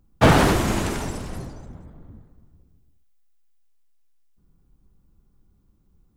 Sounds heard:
explosion